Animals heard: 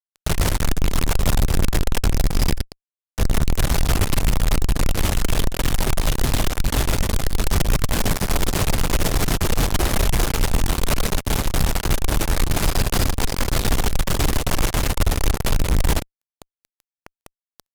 Black-throated Green Warbler, Ovenbird